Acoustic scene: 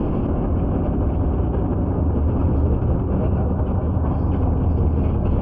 bus